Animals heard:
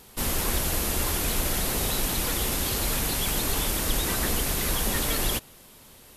House Finch